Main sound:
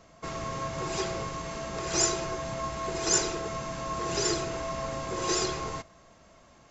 slide rail